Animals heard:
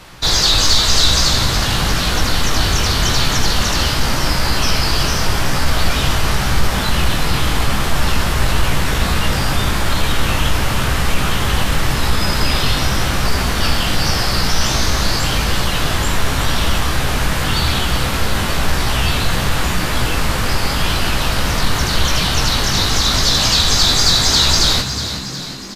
Black-throated Blue Warbler, Black-throated Green Warbler, Louisiana Waterthrush, Ovenbird, Red-eyed Vireo